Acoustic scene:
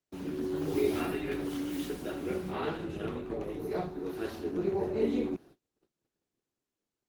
crowded indoor